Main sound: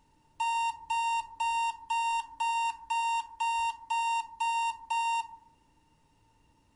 alarm